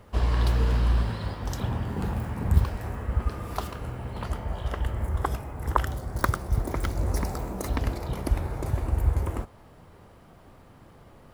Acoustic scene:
residential area